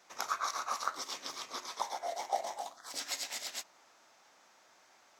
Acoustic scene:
restroom